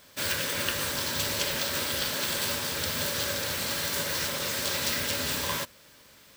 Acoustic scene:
restroom